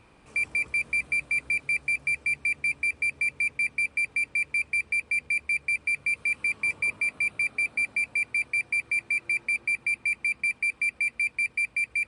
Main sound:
beep or bleep